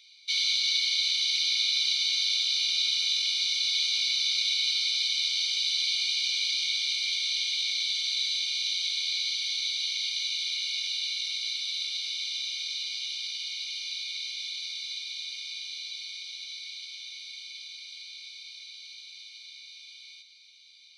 thick synthesized bugscape
swarm, bugs, insect, nature, swamp